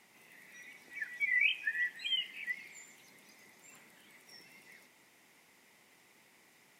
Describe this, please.
Birds Singing at Dawn
I made this recording at 5am in Manchester, UK.
city, spring, nature, birds